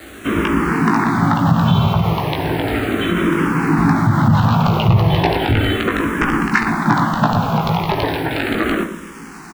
Rain, car, steps
rainy day, cars moving and steps